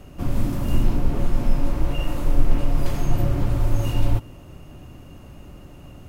0074 Metro three stations
Metro trip. Metro information and music next station, Seongsu, Tukseom and Hanyang Univ., and transfer. People talk.
20120116
chinese, door, metro, field-recording, korean, english, alarm, voice, korea, seoul